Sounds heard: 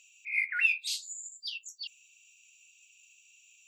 bird, wild animals, animal